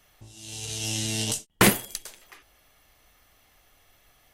Compound edit to make a buzz...crack! Created for stage play requiring audible power failure cue.